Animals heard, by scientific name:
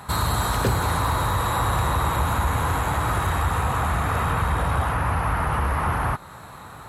Neocicada hieroglyphica